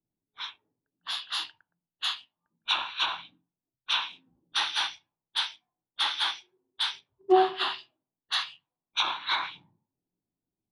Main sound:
sniff